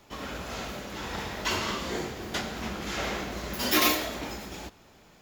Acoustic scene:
restaurant